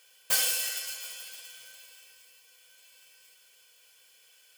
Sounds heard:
hi-hat, cymbal, percussion, musical instrument, music